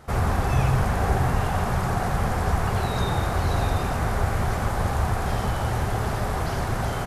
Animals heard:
Blue Jay, Red-winged Blackbird